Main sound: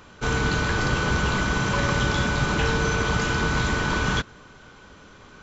pump